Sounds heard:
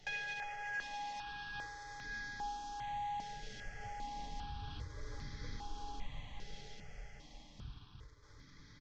piano, keyboard (musical), musical instrument, music